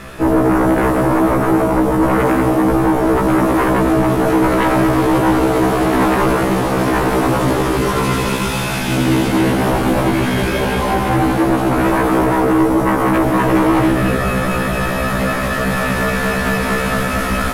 Sound squeezed, stretched and granulated into abstract shapes
granular, ambient